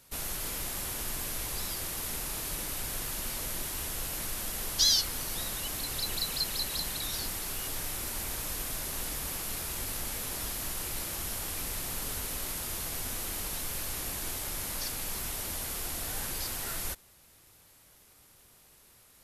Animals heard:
Hawaii Amakihi